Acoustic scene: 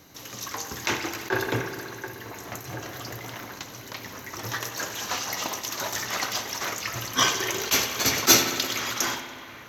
kitchen